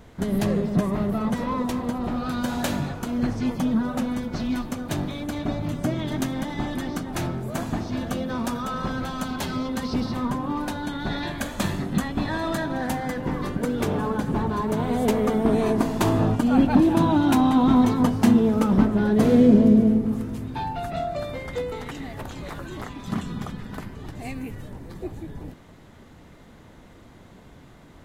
Jemaa el-Fnaa is one of the biggest squares in Africa, and is one of the most vibrant places I have ever visited. Each time of day brings a very different energy, and one will find snake charmers, musicians, dancers and stands selling pretty anything you could think of. Although busy during the day, Jemaa el-Fna is swarmed with people at night and can quickly become overwhelming. This recording is from February, 2020, using a Tascam DR-05X.